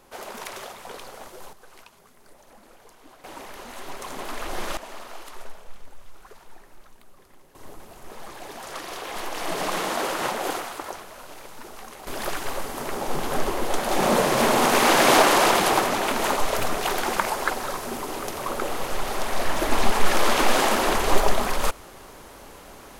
Gentle waves coming in and out with some pebbles rolling. DR-100MKII uni directional. Rycote Mini Windjammer
coast, DR-100MKII, sea, South-West-England, waves